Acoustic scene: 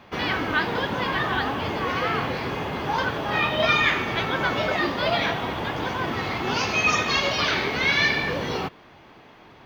residential area